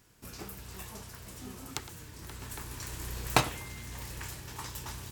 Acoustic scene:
restaurant